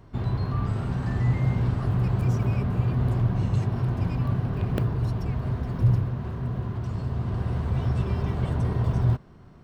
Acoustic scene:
car